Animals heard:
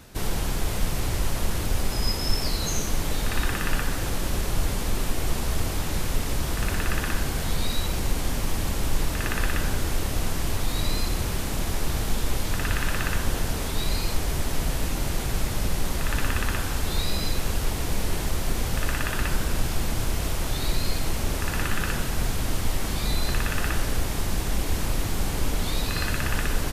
Black-throated Green Warbler, Downy Woodpecker, Hermit Thrush